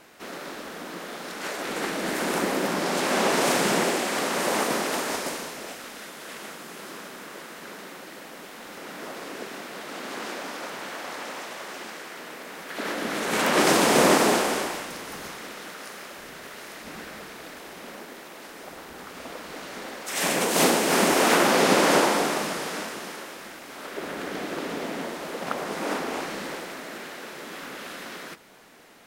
Waves at Shetland Islands 2
I was on the Shetlands Islands for a week. There I recorded the sound of waves in some beaches. Everything comes from the west side of Mainland. Here are a sandy beach.The sound of the waves is a litle louder and contaiens more sounds from the lower frequencies.Here I uses two widecaredioid micrphones and eleminaing the lowest frequenes by a equliser and the microphoneplacement is nearer the waves than a and b that givs a wider stereoimage.
Recorder F4 Zoom
Microphones 2 CM3 Line Audio
Rycote Stereo Baby Ball´s as windshield
Software Audacity Wavelab